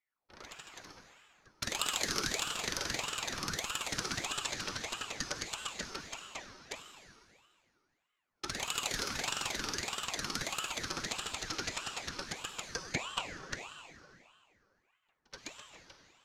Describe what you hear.
the sound of a prize wheel spinning
spokes, wheel